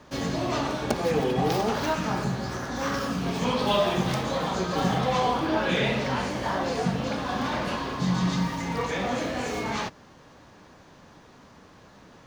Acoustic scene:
cafe